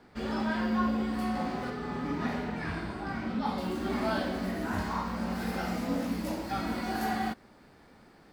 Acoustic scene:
crowded indoor